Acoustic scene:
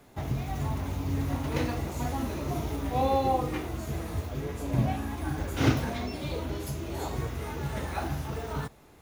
cafe